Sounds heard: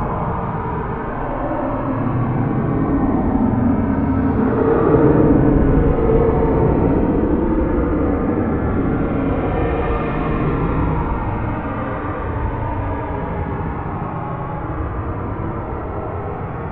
footsteps